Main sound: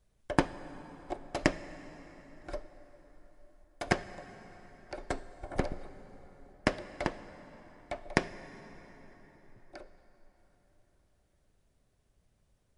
sewing machine